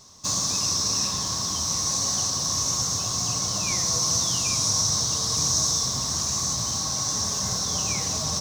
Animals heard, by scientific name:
Magicicada tredecim